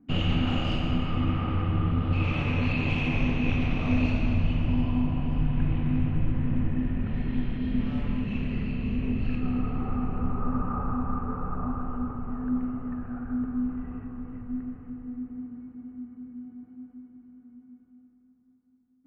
Horror Soundscape 1
Game, Drone, Horror, Dark, Atmosphere, Soundscape, Song, Scary, Creepy, Spooky, Cinematic, Ambient